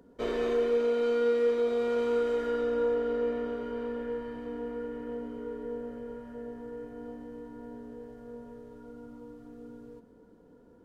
Cymbal Swell 110
bowed cymbal swells
Sabian 22" ride
clips are cut from track with no fade-in/out.
ambiance, ambient, atmosphere, bowed-cymbal, overtones, Sabian, soundscape